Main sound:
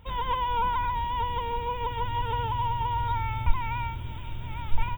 mosquito